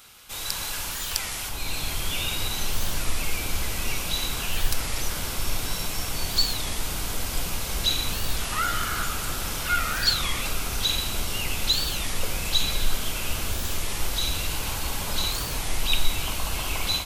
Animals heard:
American Crow, American Robin, Black-throated Green Warbler, Eastern Wood pewee